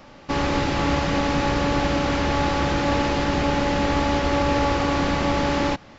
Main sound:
fan